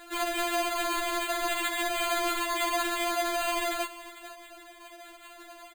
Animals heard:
Blue Jay